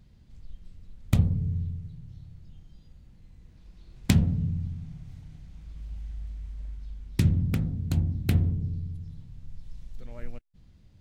Eco Metal Plate150091
Eco Metal Plate
DVD, Radio, alien-sound-effects, pod-Cast, owi, Sound-Effects, effects, Future, Futuristic, stolting-media-group, TV, Film, fx